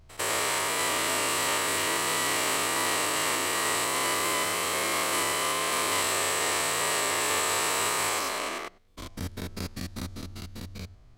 STE-009 coffee mill
electric coffee mill for making espresso. recording with zoom h2. no postproduction.
espresso, hands, mill, coffee, poking, motor